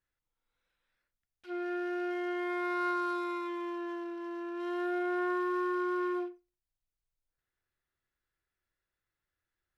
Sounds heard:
wind instrument and woodwind instrument, musical instrument, music